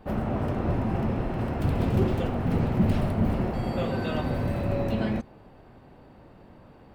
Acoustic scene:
bus